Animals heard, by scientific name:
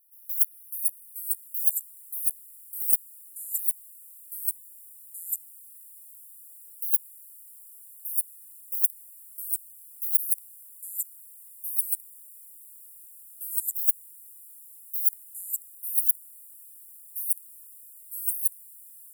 Poecilimon elegans